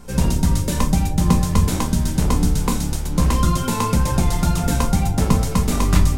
short loops 31 01 2015 c 5
game, short, music, tune